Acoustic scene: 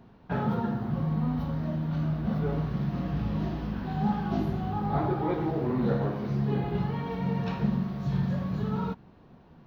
cafe